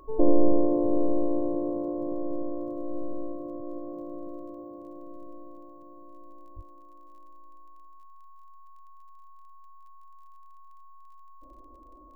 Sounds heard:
piano, keyboard (musical), musical instrument, music